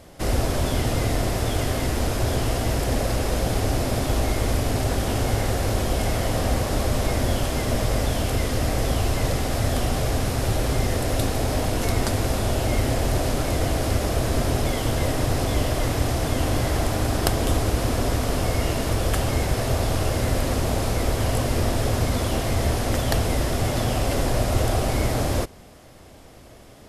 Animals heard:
Northern Cardinal